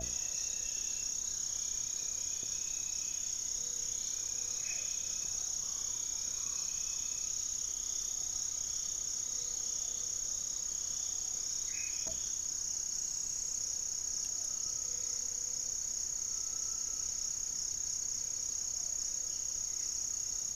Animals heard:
Amazonian Barred-Woodcreeper, Black-faced Antthrush, Gray-cowled Wood-Rail, Gray-fronted Dove, Great Antshrike, Little Tinamou, unidentified bird